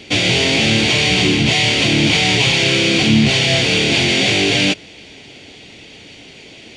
REV LOOPS METAL GUITAR 11
rythum guitar loops heave groove loops